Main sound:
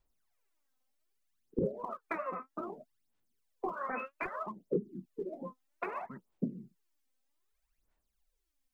cough